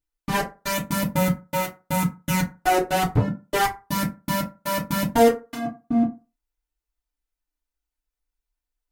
MS Gate low
Synthie loop constructed with Korg MS 2000
2000, key, keyboard, korg, loop, ms, sample, sequence, synth, synthie